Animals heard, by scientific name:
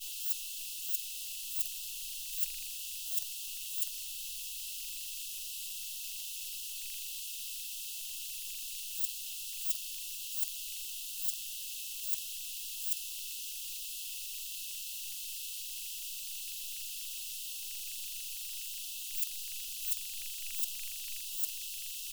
Poecilimon elegans